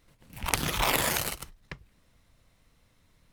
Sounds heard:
tearing